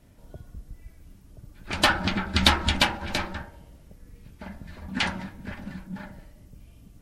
Recorded outside, rattling a metal bucket by the handle.
field-recording, metal, rattle